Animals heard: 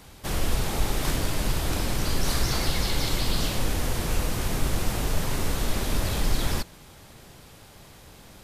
Northern Waterthrush, Ovenbird